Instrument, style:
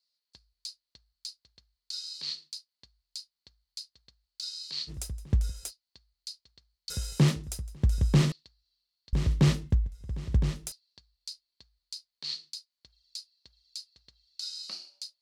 drum kit, funk